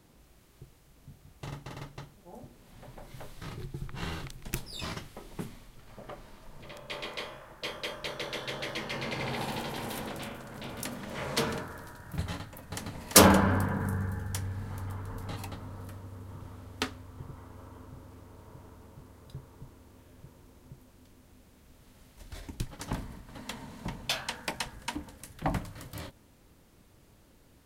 Attic Door Springs 3
The springs on this ceiling door were super metallic so I wanted to record them, sorry for any time I touch the mic!